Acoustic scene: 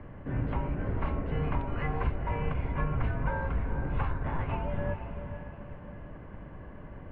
car